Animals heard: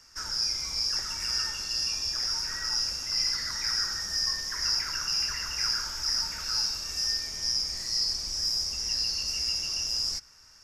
Black-faced Antthrush, Gray Antbird, Hauxwell's Thrush, Little Tinamou, Thrush-like Wren